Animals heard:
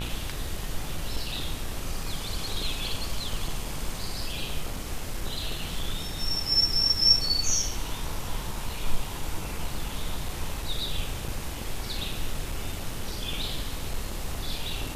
Black-throated Green Warbler, Common Yellowthroat, Eastern Wood pewee, Red Squirrel, Red-eyed Vireo